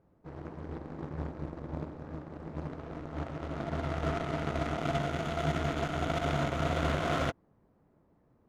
archi soundscape doom3
Created using KarmaFX Synth Modular into a DaevlMakr plugin and Arts Acoustic Reverb.
evil, drone, ambiant, ambience, ambient, synthesized